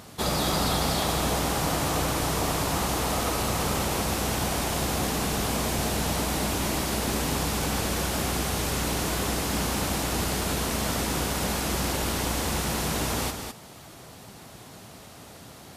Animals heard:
Ovenbird